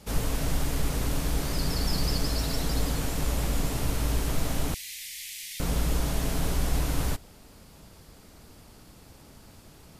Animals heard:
Black-and-white Warbler, Yellow-rumped Warbler